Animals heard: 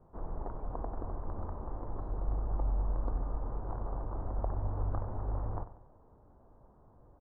Red-eyed Vireo